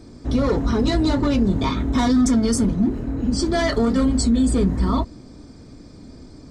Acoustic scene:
bus